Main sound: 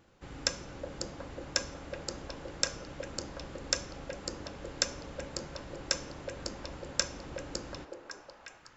valve